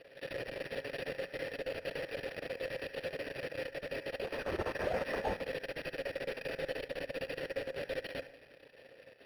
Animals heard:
Blackburnian Warbler, Broad-winged Hawk, Red-eyed Vireo